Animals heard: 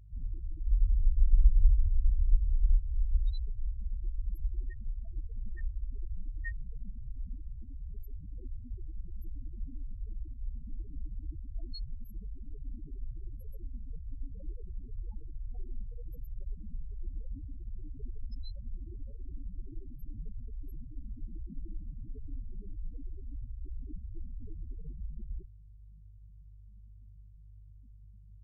Hawaii Amakihi